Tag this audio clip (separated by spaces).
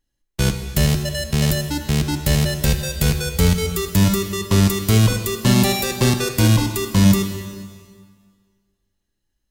8-bit 8bit aka Blix Bytes Fantasy Happy Lost Micah Moons Young